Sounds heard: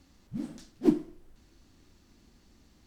whoosh and swoosh and swish